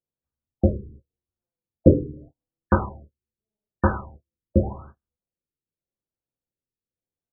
20070128.toc.toc
bangs produced by a wooden cabinet door
bang, door, percussion